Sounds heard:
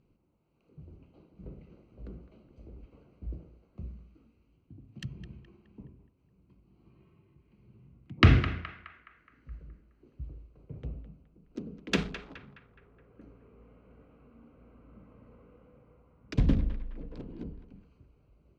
footsteps, wardrobe drawer open close, window open close